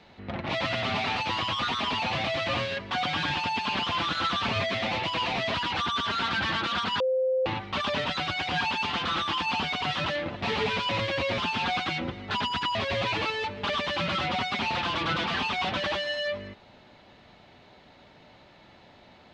Harmonics Electric Guitar
This is used by System of a Down's co-leader Daron Malakian in the song Suite Pee. Making the harmonics sound on the guitar, just putting the finger close to the strings.
Guitar, Harmonics